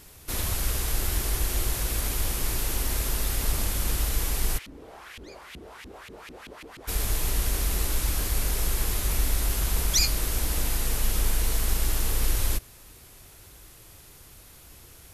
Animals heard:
Hawaii Amakihi